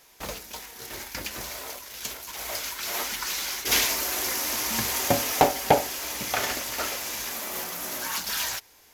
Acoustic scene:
kitchen